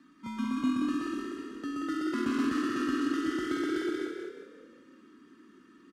Ambient sound and such and such .....: D Dull and dark notes of synthesizer.